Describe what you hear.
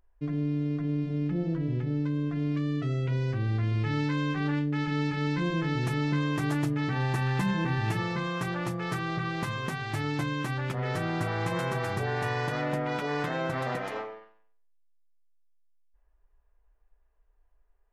The Run - Music
And it's pretty catchy!
catchy, fast, groovy, instrumental, music, short, sporadic